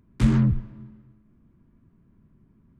MS - Neuro 005
my own bass samples.
bass, bassline, dnb, dubstep, neuro